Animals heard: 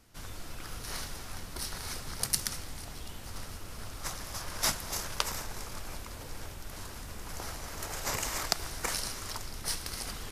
Common Loon